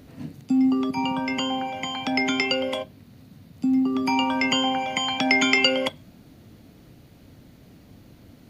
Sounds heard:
phone ringing